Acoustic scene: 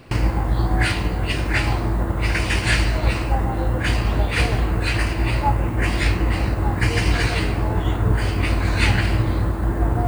park